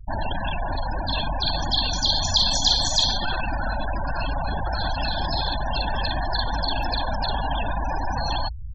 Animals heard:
Black-throated Blue Warbler, Black-throated Green Warbler, Ovenbird, Red-eyed Vireo